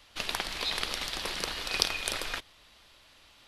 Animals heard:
Iiwi